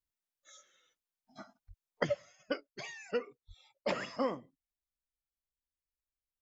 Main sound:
cough